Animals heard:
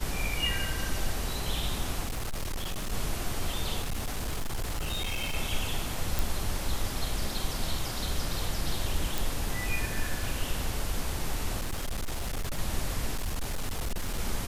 Ovenbird, Red-eyed Vireo, Wood Thrush